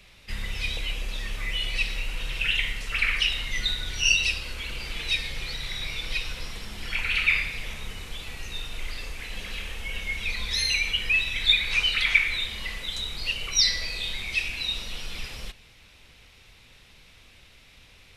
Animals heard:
Apapane, Hawaii Amakihi, Iiwi, Omao, Red-billed Leiothrix